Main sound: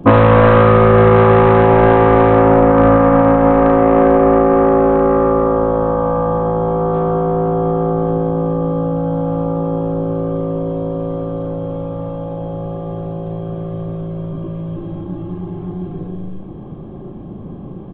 piano